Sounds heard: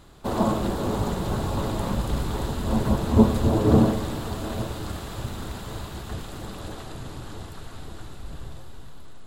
thunder, thunderstorm